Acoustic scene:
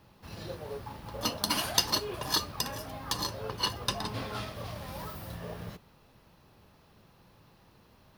restaurant